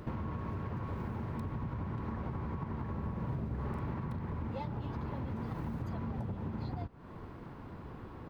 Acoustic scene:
car